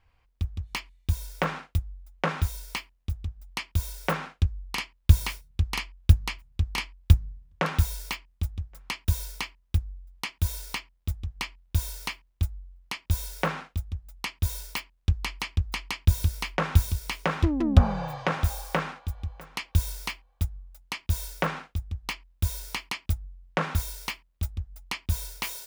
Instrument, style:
drum kit, afrobeat